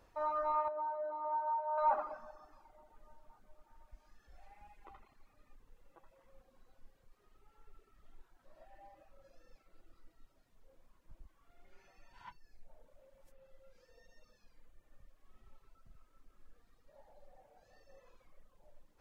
Call to prayer in Morocco. Recorded with PCM-D50